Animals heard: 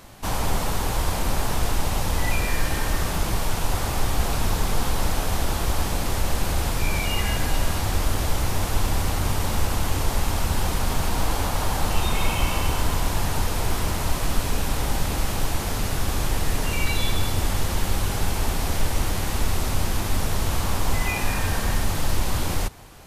Wood Thrush